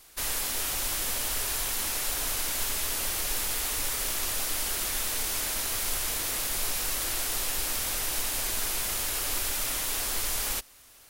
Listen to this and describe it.
Accidental Noise, Zoom H6
Accidental noise created by recording through a Zoom H6 with no microphone input selected. I suspect the recorder may have picked up the noise of its internal components.
An example of how you might credit is by putting this in the description/credits:
The sound was recorded using a "Zoom H6 recorder" on 1st February 2018.